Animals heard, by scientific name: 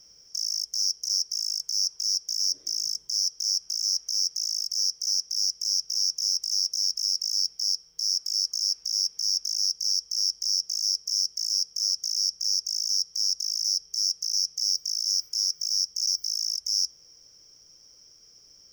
Eumodicogryllus bordigalensis